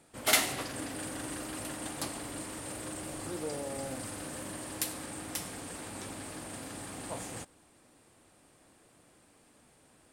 film projector 02
cinecitt, film